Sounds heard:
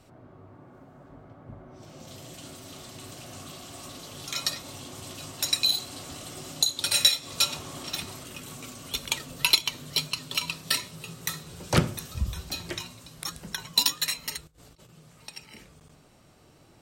cutlery dishes, door open close, running water